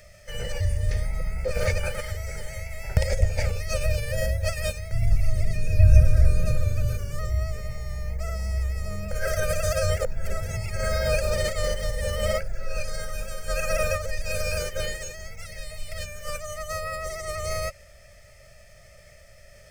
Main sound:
mosquito